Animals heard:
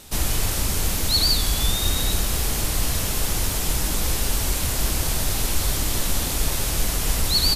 Eastern Wood pewee